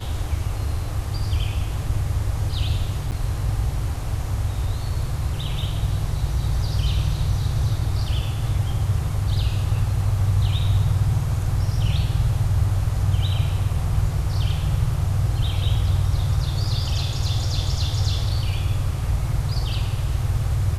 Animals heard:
Ovenbird, Red-eyed Vireo